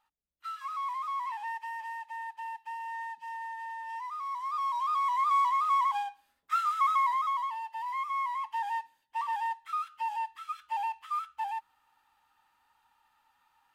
music greek flute rec in my home studio
delta, flute, greek, iek, skaros